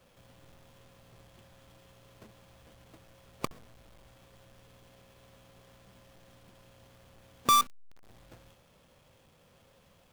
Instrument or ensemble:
electric guitar